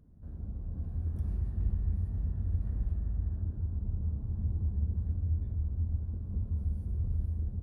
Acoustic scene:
car